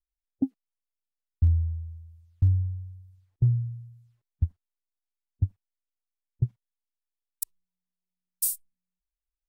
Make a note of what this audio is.
VOLCA DRUM SAMPLE CHAIN x32.wavSAMPLE CHAIN
VOLCA DRUM SAMPLEs korg volca for octatrack SAMPLE CHAIN